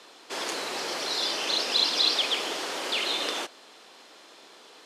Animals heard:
Black-throated Blue Warbler, Mourning Warbler, Red-eyed Vireo